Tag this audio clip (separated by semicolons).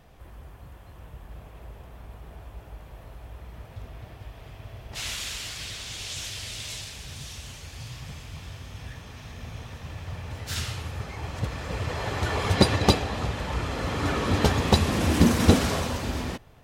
DPA-4017; train